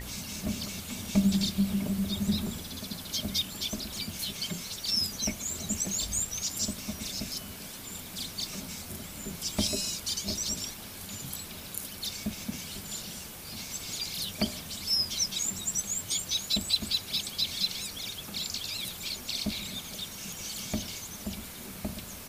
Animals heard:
Red-cheeked Cordonbleu, Scarlet-chested Sunbird, Tawny-flanked Prinia